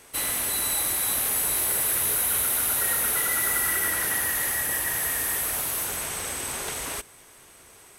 Jaguar Creek Belize
Ambient field-recording of the daytime nature sounds along Jaguar Creek, Belize.
mini-disc
field-recording, bush, Belize, trees, tropical, Central-America, nature-sounds, tropics, nature, rain, forest, Blue-hole, Maya, ambient